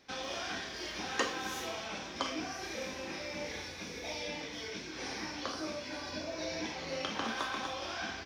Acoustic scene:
restaurant